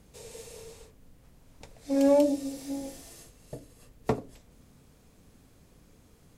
You can hear the sound of a chair moving. It has been recorded at Pompeu Fabra University.